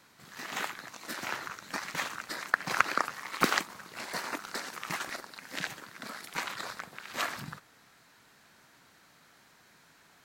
Two people walking on a gravel path.
Recorded at Wallington (National Trust property), near Rothbury, Northumberland, UK, on iPhone as video.